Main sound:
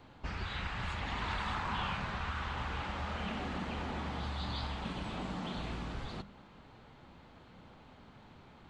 car